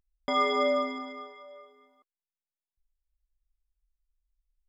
Simple Ding
created for a film where we restarted the scene whenever you heard the ding